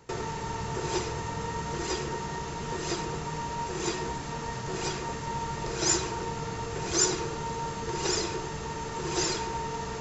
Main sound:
slide rail